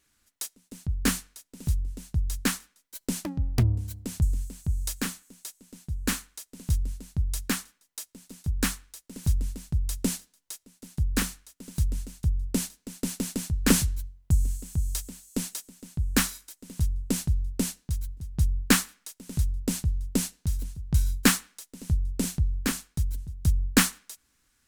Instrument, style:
drum kit, funk